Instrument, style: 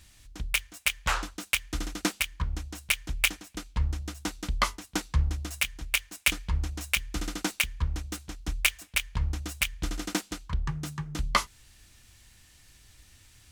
drum kit, latin